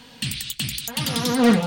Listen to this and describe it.
special fx audio